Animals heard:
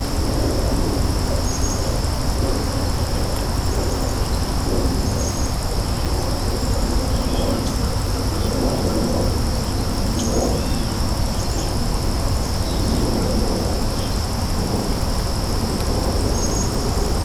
Black-capped Chickadee